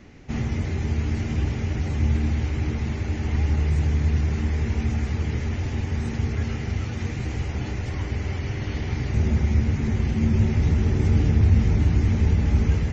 Fokker 50 Turboprop Aircraft Taxi and Takeoff
Field-recording from inside a Fokker 50 passenger turboprop aircraft during the taxi and then spin up of the propellers during takeoff and climb to cruise. Some light voices in background.
Cabin-Recording, Field-Recording, Takeoff